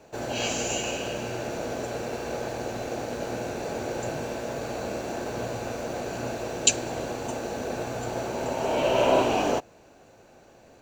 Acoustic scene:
car